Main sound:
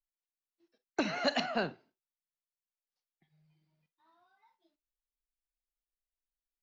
cough